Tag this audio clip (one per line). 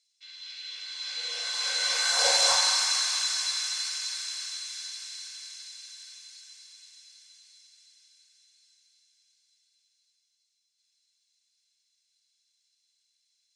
echo
fx
reverse
metal
cymbal